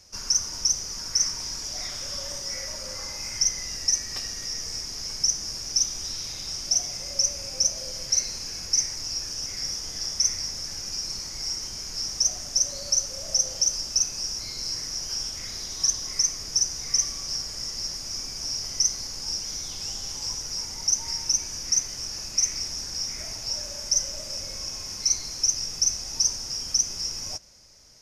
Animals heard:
Black-capped Becard, Black-faced Antthrush, Dusky-capped Greenlet, Gray Antbird, Hauxwell's Thrush, Plumbeous Pigeon, Ruddy Pigeon, Screaming Piha, Spot-winged Antshrike, Thrush-like Wren